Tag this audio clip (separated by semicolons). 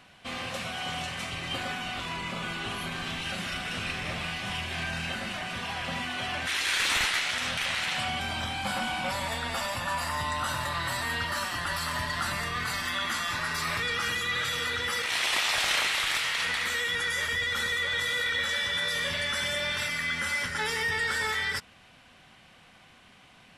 crowds; festival; fireworks; karnavires; malta; performance; poland; poznan; street; theatre